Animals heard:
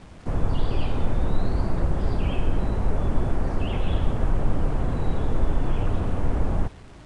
Black-capped Chickadee, Eastern Wood pewee, Red-eyed Vireo